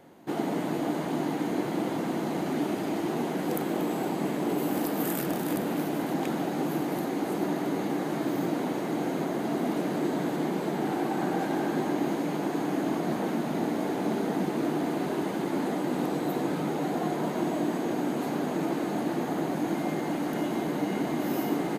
noise collection
the sound of Amsterdam central station
noise, echo, blowing